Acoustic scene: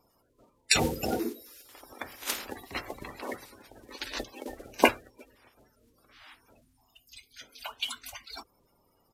kitchen